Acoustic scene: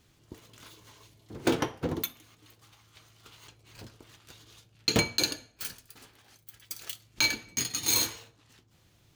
kitchen